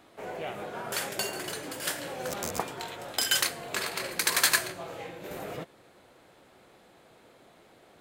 noise of glasses being moved, a male voice speaks in Spanish, conversation in background. Edirol R09 internal mics